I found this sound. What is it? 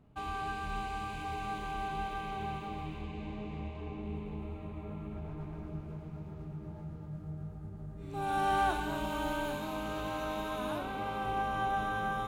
Green Field - Myst Dreamlike Dream Fantasy Female Men Choir Drone Synth Cinematic Atmo
Film, Ambient, Myst, Cinematic, Field, Female, Fantasy, Choir, Synth, Atmosphere, Dream, Movie, Green, Atmo, Drone, Dreamlike, Men